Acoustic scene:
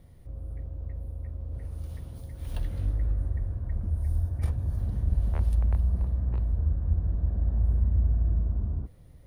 car